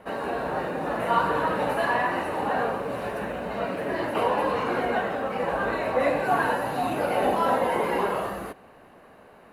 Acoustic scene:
cafe